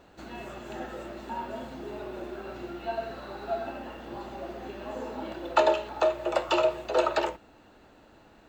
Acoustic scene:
cafe